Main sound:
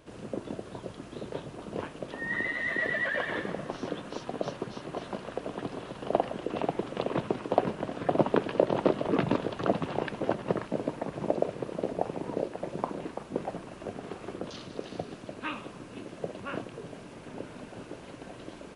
horse neigh